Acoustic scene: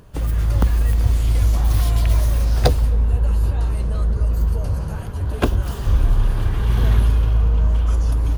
car